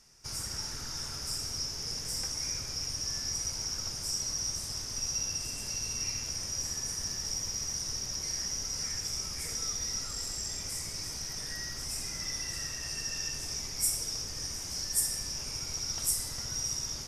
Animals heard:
Black-faced Antthrush, Cinereous Tinamou, Collared Trogon, Hauxwell's Thrush, Plain-winged Antshrike, Thrush-like Wren, Western Striolated-Puffbird, White-bellied Tody-Tyrant